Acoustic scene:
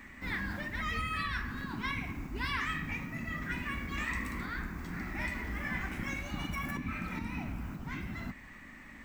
residential area